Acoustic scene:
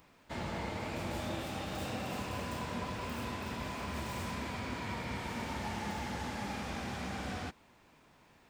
subway station